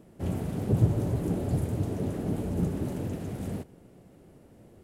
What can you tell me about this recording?
Thunderstorm is passing by
A summer thunderstorm. You hear heavy rain. First roll of thunder at minute 0'08'', thunder at minute 0'45'', a loud clap of thunder at minute 1'30''. After that the rain subsides. Recorded with Zoom H2n in July 2022, Switzerland, Grison.
rain, field-recording, weather, thunderstorm, nature